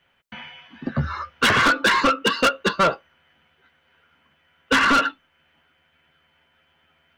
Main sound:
cough